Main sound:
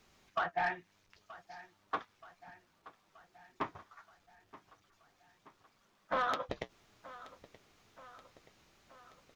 cough